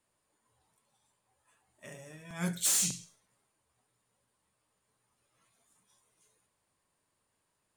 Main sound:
sneeze